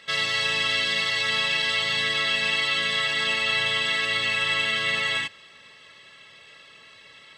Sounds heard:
musical instrument, music